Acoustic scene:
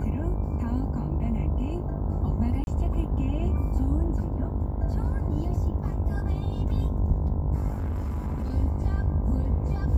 car